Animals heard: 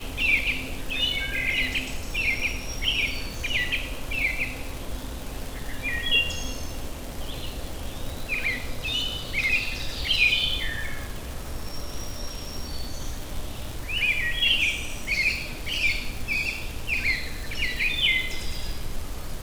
American Robin, Black-throated Green Warbler, Eastern Wood pewee, Wood Thrush